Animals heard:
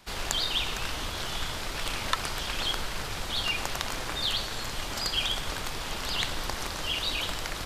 Red-eyed Vireo